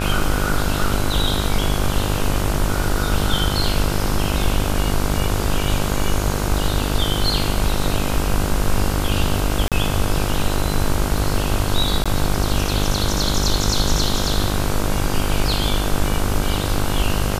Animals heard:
American Crow, Blue-headed Vireo, Ovenbird, Red-breasted Nuthatch, Red-eyed Vireo